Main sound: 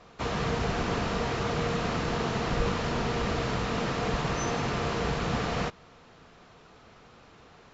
fan